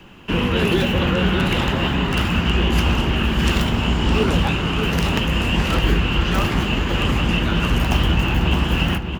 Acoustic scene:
park